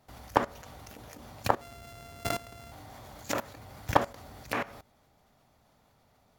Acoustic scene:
kitchen